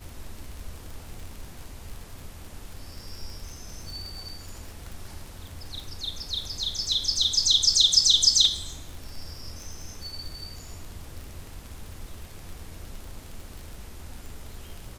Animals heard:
Black-throated Green Warbler, Ovenbird